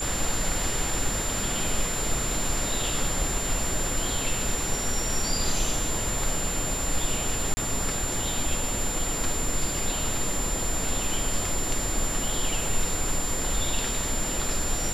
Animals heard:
Black-throated Green Warbler, Red-eyed Vireo